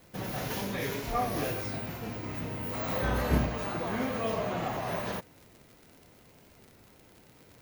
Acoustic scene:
cafe